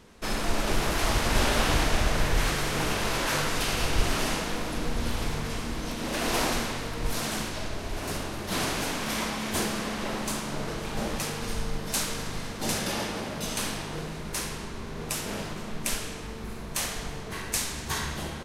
At the punt de reciclatge on Ramon Turro in Barcleona. Standing just inside the warehouse door as they sorted the waste with their machines.
Recorded on a Tascam Dr-2D.
Campus-Gutenberg, Dr-2D, ecological, Engineering, industial, machines, recycling, Tascam, technology